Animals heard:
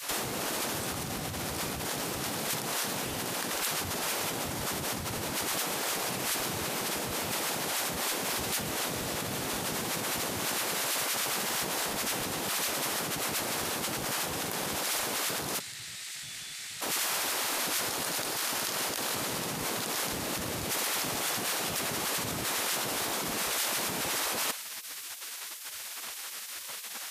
Black-capped Chickadee